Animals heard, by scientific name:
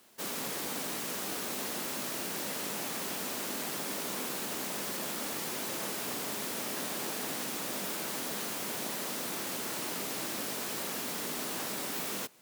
Stenobothrus fischeri